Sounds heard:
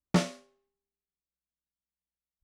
snare drum, drum, percussion, musical instrument, music